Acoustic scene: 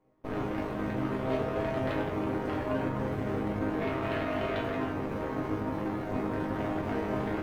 subway